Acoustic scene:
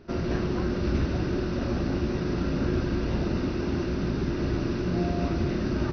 subway